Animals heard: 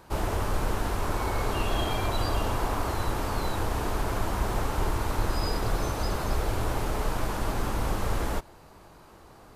Black-throated Blue Warbler, Hermit Thrush